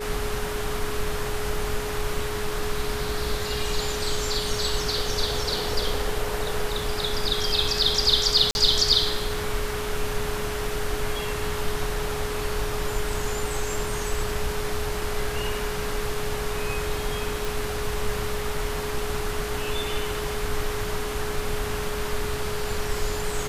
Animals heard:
Blackburnian Warbler, Hermit Thrush, Ovenbird, Wood Thrush